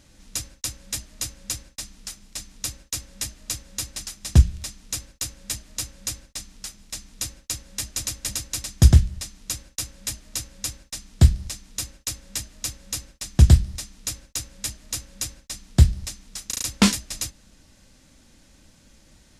Composure Beat 2
stuff, cut, hiphop